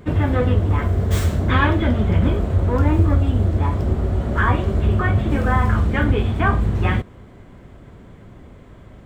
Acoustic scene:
bus